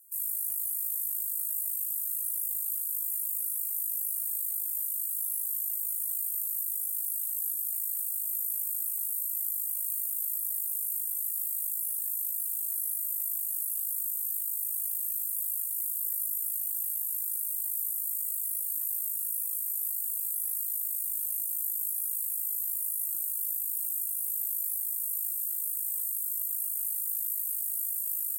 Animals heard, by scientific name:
Bradyporus oniscus